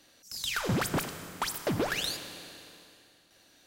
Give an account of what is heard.
ELECTRIBE SQUELTCH 2
A squeltchy sound I made on my Korg Electribe SX. it is actually a drum sample run through various fx
electribe, electro, fx, squeltchy, sx